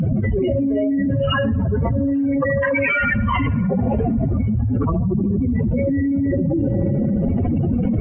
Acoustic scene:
restaurant